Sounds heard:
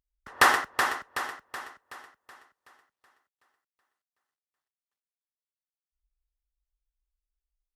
clapping, hands